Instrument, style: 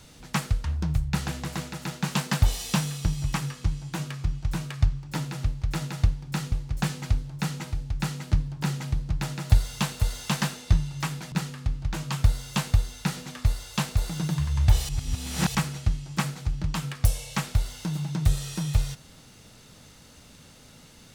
drum kit, rock